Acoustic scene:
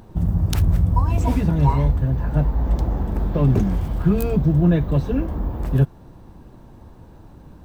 car